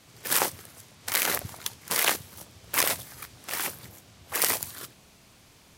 Footsteps on the cut wheat